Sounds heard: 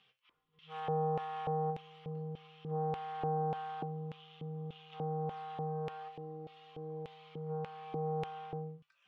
wind instrument and woodwind instrument, musical instrument, music